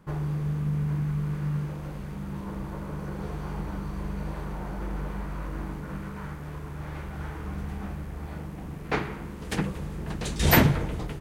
Take this elevator to visit the music technology group.